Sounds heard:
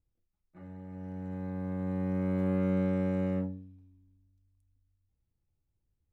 bowed string instrument, musical instrument, music